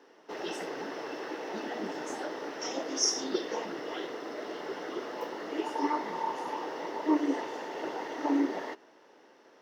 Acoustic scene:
subway